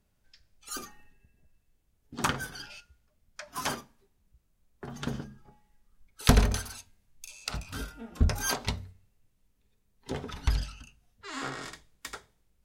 door wood interior solid open close with bolt
bolt, close, door, interior, open, solid, wood